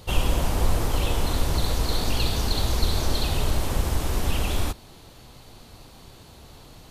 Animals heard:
Ovenbird, Red-eyed Vireo, Scarlet Tanager